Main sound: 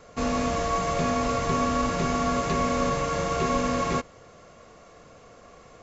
slide rail